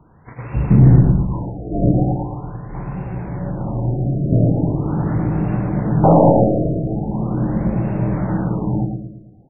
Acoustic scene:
elevator